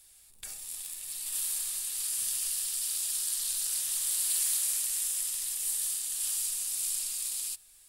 cooking - egg - butter in skillet & eggs being scrambled
Putting butter in a hot skillet, then pouring in beaten eggs to make scrambled eggs.
butter, cooking, egg, eggs, fry, frying, scrambled, scrambled-eggs, skillet